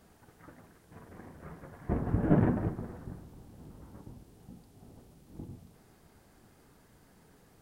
Huge thunder was recorded on 30th-31st of July, nighttime in a thunderstorm occured in Pécel,
Hungary.
player.
field-recording, rainstorm, thunder, thunderstorm, weather